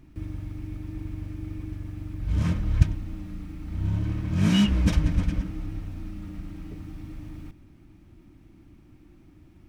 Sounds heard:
accelerating and revving and vroom, engine